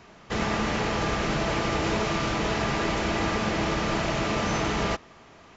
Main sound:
fan